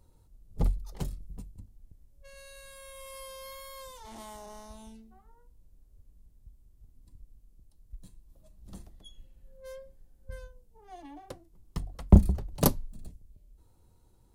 Squeaky Door - 111
Here is another sound of a door creaking and squeaking by opening and closing.
Close, Creaking, Slam